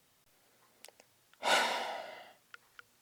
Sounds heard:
sigh, breathing, respiratory sounds, human voice